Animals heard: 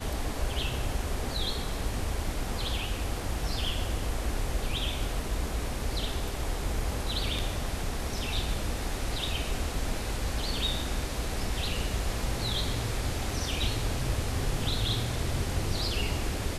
Red-eyed Vireo